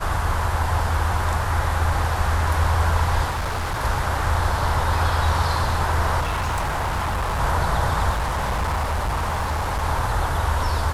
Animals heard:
American Goldfinch, Gray Catbird